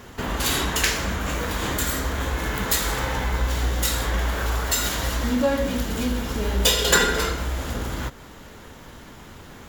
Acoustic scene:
cafe